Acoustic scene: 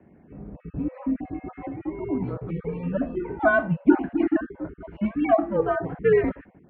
cafe